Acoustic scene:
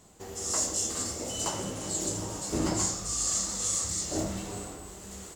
elevator